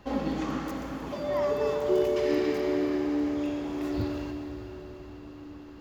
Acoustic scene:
crowded indoor